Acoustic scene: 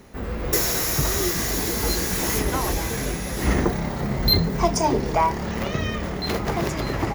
bus